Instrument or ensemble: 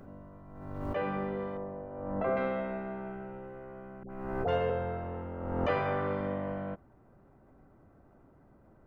solo piano